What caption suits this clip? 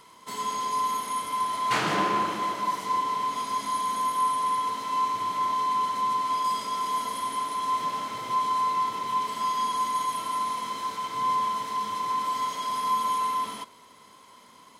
Industrial factory working 03
Sound full of industrial sounds, from hard machines to spectacular noises. Sound was recorded in a gun factory in Czech Republic.
The size of hall adds a natural reverb effect.
Recorded with Tascam DR 22WL.
ambience, factory, field-recording, fuss, gun, industrial, machine, machines, noise, production, racket, steel